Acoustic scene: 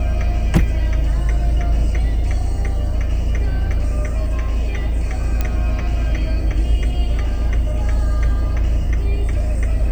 car